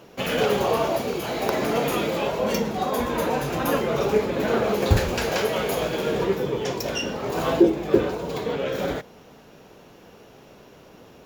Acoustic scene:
cafe